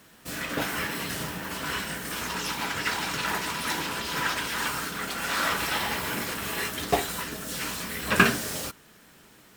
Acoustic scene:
kitchen